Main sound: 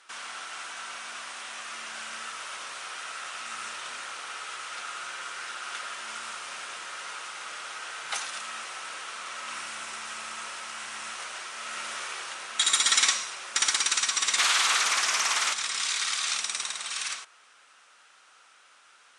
jackhammer